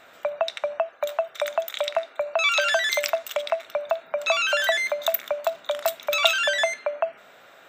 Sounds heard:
bell ringing, keychain, phone ringing